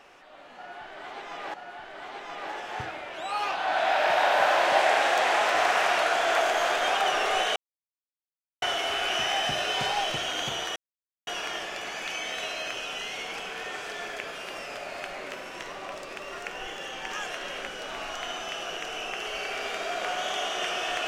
I needed small stadium sound effects for a play about the local football club, Brentford FC. The club, very graciously, gave me free access around the ground to home matches early in the season 2006/7. This is an extract from Brentford's game with Bristol City.